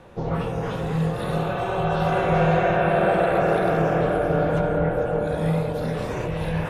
a sample i made in Cubase. a man saying get me out heavily reverberated. w/ added feedback that i pitch shifted and reverberated. and lots of whispering voices in different pitches.